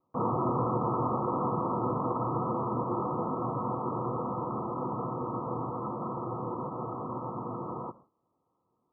A laser hit with a massive reverb